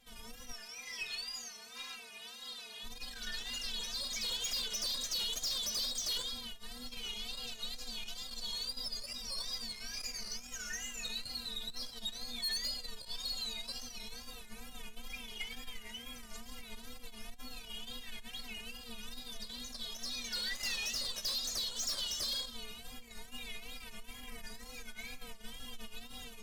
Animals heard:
Black-throated Green Warbler, Eastern Wood pewee, Ovenbird, Red-eyed Vireo, Veery, Winter Wren, Wood Thrush